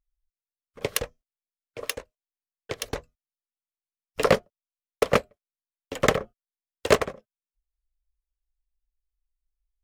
Foley Phone Old PickUp HangUp Mono
Pick Up (x4) and Hang Up (x4) of an old phone.
Gear : Rode NTG4+